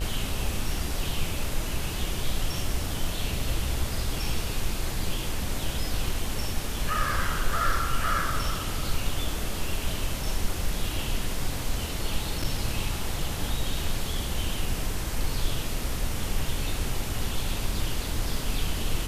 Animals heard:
American Crow, Ovenbird, Red-eyed Vireo